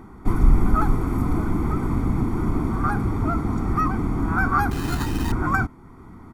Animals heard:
Canada Goose